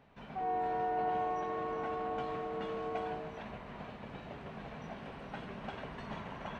FINALLY GOT THE HORN! Enjoy!
Sony Cybershot Camera
passenger-train, train, railway